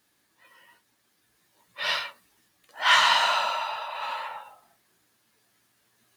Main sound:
sigh